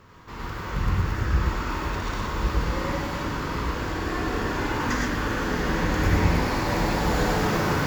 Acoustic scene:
street